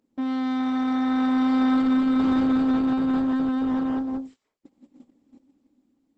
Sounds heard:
wind instrument and woodwind instrument, musical instrument, music